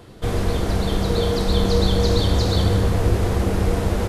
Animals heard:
Ovenbird